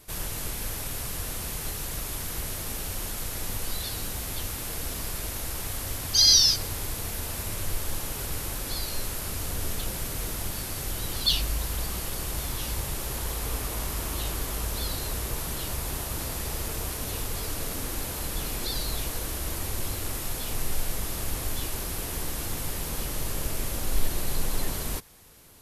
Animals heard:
Hawaii Amakihi